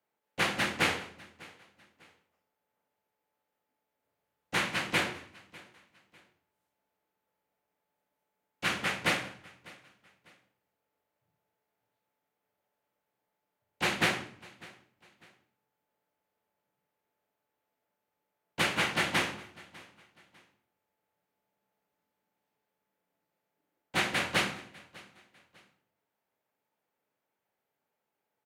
knocking on metalic door
knocking tree times on a metalic door, close up, several takes.
Note that a small electric rumble should be removed
France, 2018
recorded with Schoeps AB ORTF
recorded on Nagra Ares BB
knocking, metalic, door, knock, knocks